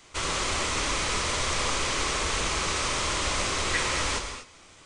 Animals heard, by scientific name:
Boana bischoffi